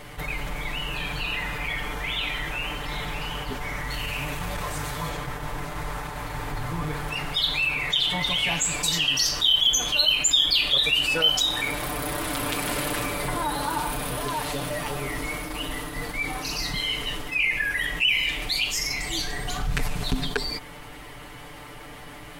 This is common forest bird Sylvia atricapilla. It was recorded with Zoom H2N (XY), in the forest in Kielce in Poland